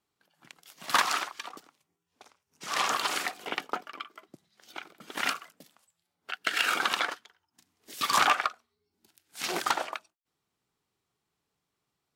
SFX wood stone floor scraping pile 01
SFX, wood, fall, pile, bunch, stone floor, drop, falling, hit, impact, scraping
scraping, wood, stone, drop, hit, SFX, pile, falling, floor, bunch, impact, fall